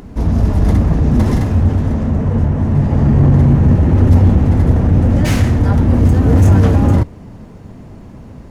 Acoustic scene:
bus